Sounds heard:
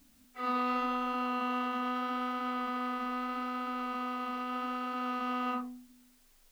bowed string instrument, musical instrument, music